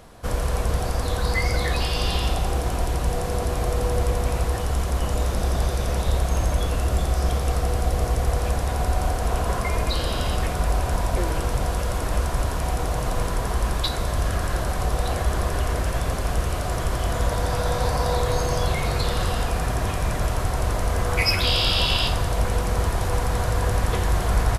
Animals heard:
Common Yellowthroat, Red-winged Blackbird, Song Sparrow